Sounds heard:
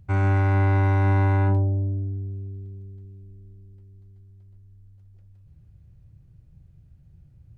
bowed string instrument, musical instrument, music